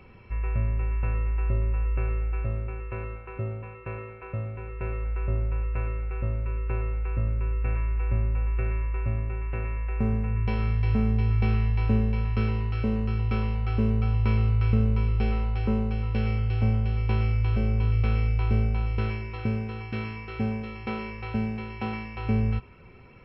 Zebra synth doodling, fodder.